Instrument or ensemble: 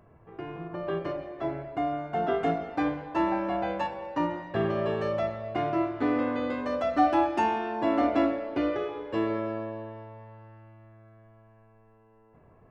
solo piano